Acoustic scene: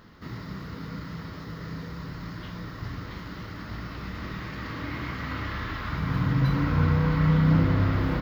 street